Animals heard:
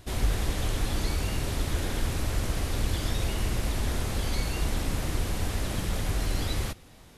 American Goldfinch